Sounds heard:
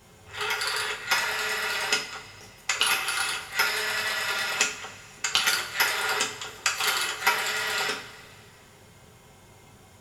telephone, alarm